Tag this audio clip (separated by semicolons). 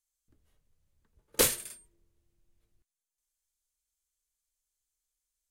kitchen; toaster; up